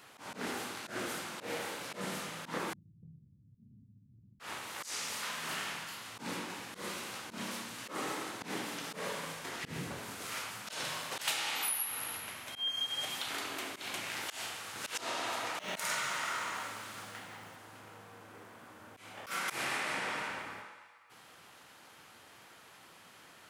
Walking Down Stairs
cold, stairs, steps